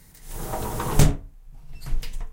small window O
close, closes, closing, open, opening, opens, window